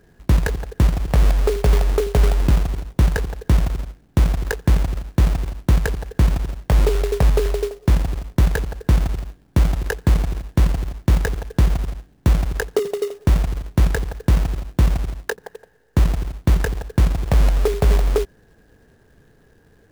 A drum loop I made for fun. It seemed pretty good as a basis for experimentation so I made the following track with it:
The delay really makes it pop, I think.